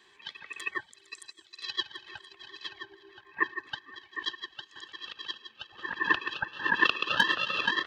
Feedback and interferences for sound designers and sound artists